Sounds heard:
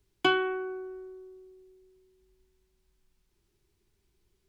plucked string instrument, musical instrument, music